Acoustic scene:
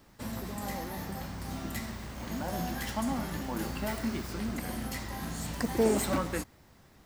restaurant